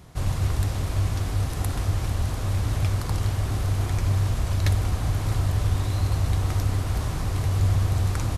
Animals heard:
Eastern Wood-Pewee